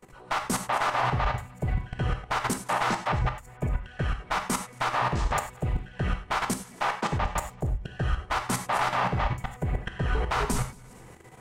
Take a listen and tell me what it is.
This loop has been created using the program Live Ableton 5 and someof the instruments used for the realization Usb Sonic Boom Box severalsyntesizer several and drums Vapor Synthesizer Octopus Synthesizer WiredSampler Krypt electronic drum sequencer reaktor xt2 Several syntesizers diGarageband 3